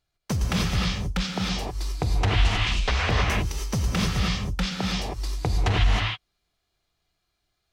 140 dubstep loop 5
Genre: Dubstep
Tempo: 140 BPM
Made in reason
Enjoy!
140, bpm, drum, dubstep, hihat, kick, loop, snare